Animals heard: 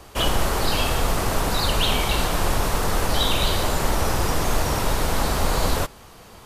Brown Creeper, Red-eyed Vireo